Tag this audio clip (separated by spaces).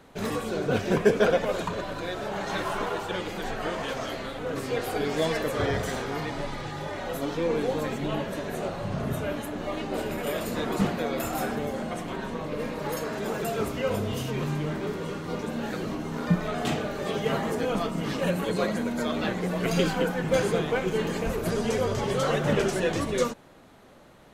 pub friends-company drink restorant eat ambient laughter background-music atmosphere russian-language 2012 party people noise speak russian-speech people-speak russian evening beer rest